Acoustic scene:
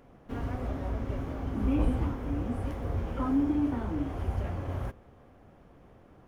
subway